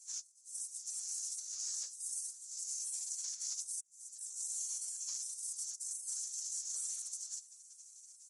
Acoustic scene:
cafe